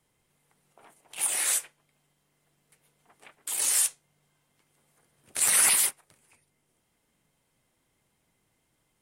A paper is teared apart.